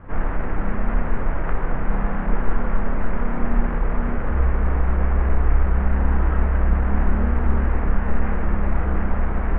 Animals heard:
Chinese Hwamei, Hawaii Amakihi, Warbling White-eye